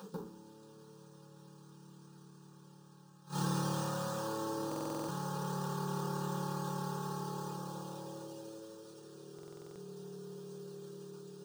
Open A (5th) and D (4th) strings in a chord. Sounds like a D 5th chord when used with E 5th.